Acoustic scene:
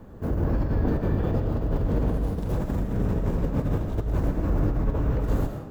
car